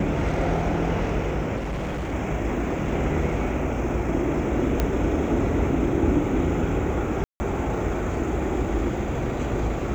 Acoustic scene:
street